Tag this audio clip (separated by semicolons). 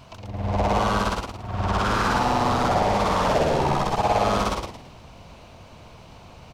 granular; loop; synthesis; jillys